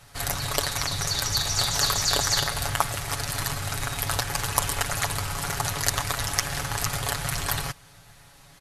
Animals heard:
Black-capped Chickadee, Ovenbird